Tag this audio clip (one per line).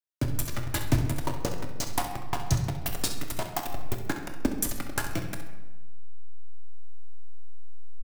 electro
hardcore
sliced